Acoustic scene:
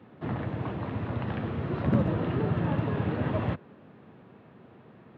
residential area